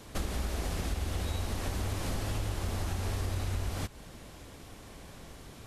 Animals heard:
Eastern Wood-Pewee